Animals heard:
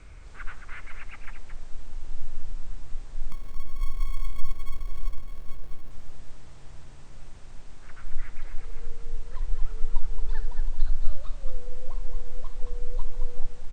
Band-rumped Storm-Petrel, Hawaiian Petrel